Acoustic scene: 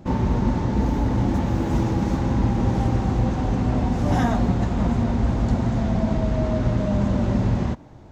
subway